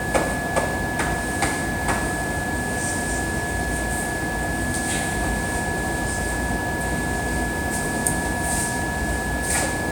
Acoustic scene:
subway station